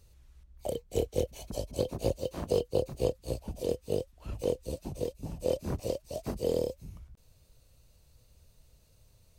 A person making pig noises
animal, noise, noises, OWI, pig